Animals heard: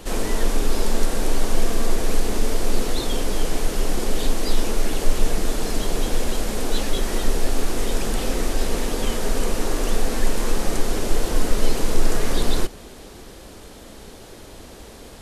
Hawaii Amakihi